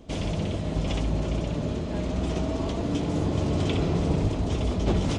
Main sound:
bus